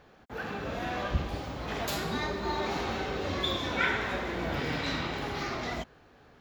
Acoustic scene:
crowded indoor